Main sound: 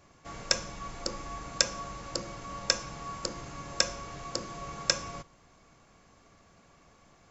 valve